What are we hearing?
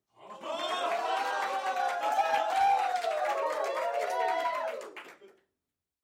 Recorded inside with a group of about 15 people.